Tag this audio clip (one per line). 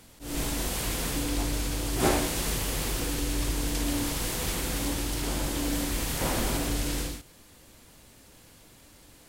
campus-upf
dishwasher
field-recording
UPF-CS14